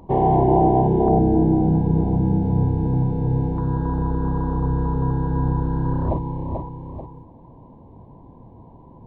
A Sample made with my home made soft synth: Pigasso, a semi modular wave-draw oscillator synthesizer!